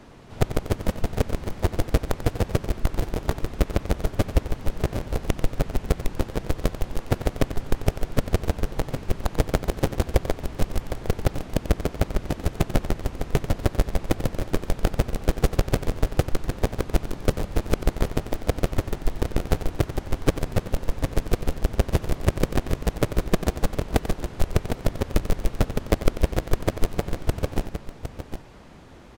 1920 33 rpm record crackle (high wear)
A record crackle I built in Audacity. The year and rpm are in the file name.
hiss, warp, wear